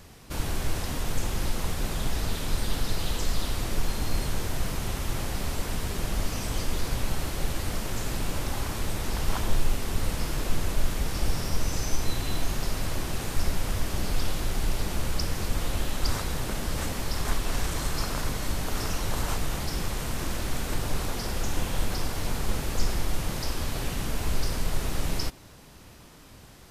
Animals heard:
Black-throated Green Warbler, Ovenbird